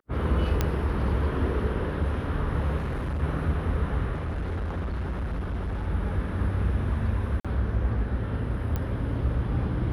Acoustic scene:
street